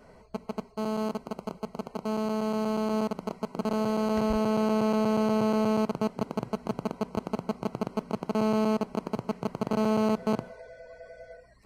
Telephone interference 01
celular, telephone